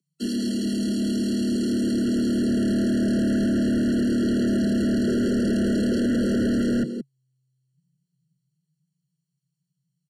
auto Prius ext engine pull up idle stop long shut off start pull away slow various pieces
auto, away, engine, ext, idle, long, off, Prius, pull, shut, slow, start, stop, up